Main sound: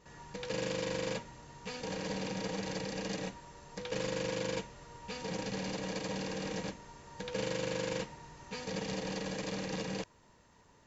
slide rail